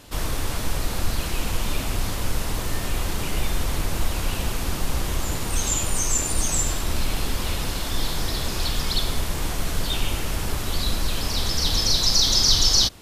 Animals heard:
Blackburnian Warbler, Ovenbird, Red-eyed Vireo